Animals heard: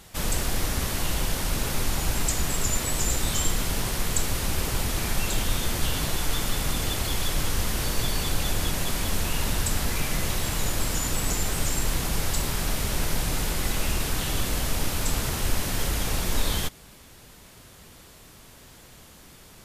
Blackburnian Warbler, Blue-headed Vireo, Red Crossbill, Swainson's Thrush